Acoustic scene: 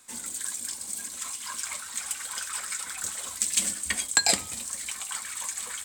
kitchen